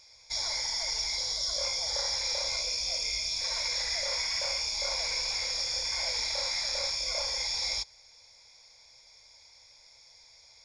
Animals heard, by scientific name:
Boana albopunctata, Boana lundii, Physalaemus cuvieri